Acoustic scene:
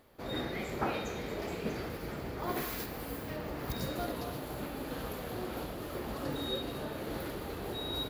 subway station